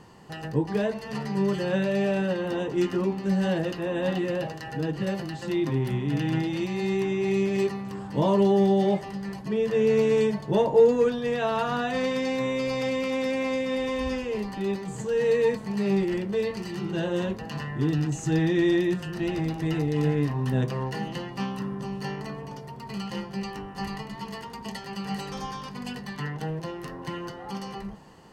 Playing the guitar 2 (authentic)
Recorded in Agadir (Morocco) with a Zoom H1.
play, music, Morocco, authentic, distance, street, Agadir, ambience, guitar, Arabic